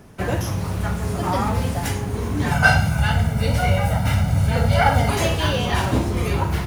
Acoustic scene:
restaurant